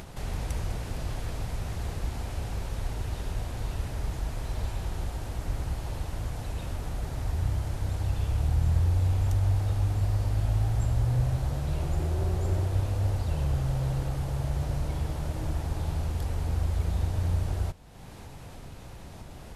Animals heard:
Black-capped Chickadee, Red-eyed Vireo